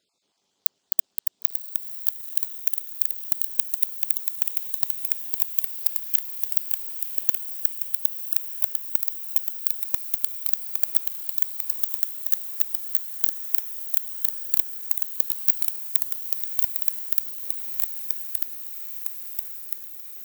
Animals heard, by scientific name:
Cyrtaspis scutata